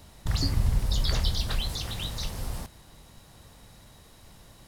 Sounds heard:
bird, wild animals, animal